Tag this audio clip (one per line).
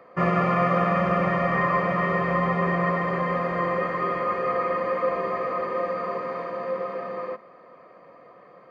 ambient
artificial
dreamy
drone
evolving
multisample
pad
smooth
soundscape